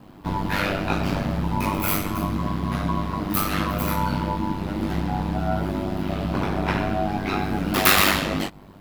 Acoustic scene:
crowded indoor